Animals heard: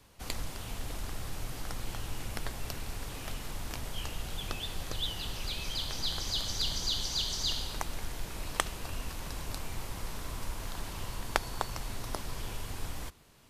Black-throated Green Warbler, Ovenbird, Scarlet Tanager